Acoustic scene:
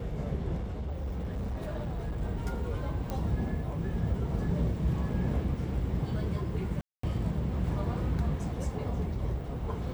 subway